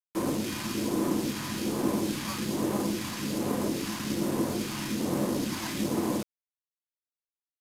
US Lab background
This is a recording of the background noise of the US lab on the International Space Station, recorded by Commander Chris Hadfield.
This is what normal life sounds like in space.
Find out more:
ambient, Astronaut, Chris, Cmdr, Col, Commander, Hadfield, International, ISS, noise, noises, sound, space, station